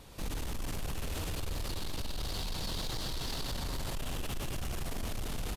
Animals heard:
Ovenbird, Red-eyed Vireo